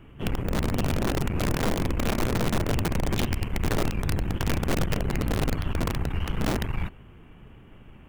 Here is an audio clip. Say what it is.
Thunder and Birds 02
Thunderstorm nearing, with evening birdsong
recordingthunder, birdsong, field